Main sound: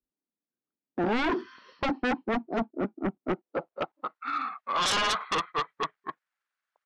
laughter